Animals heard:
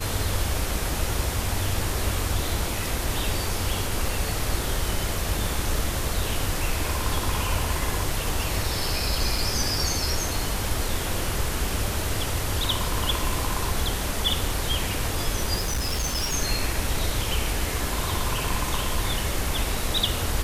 Black-headed Grosbeak, Hermit Thrush, Hermit Warbler, Orange-crowned Warbler